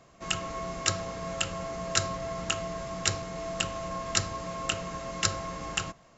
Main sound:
valve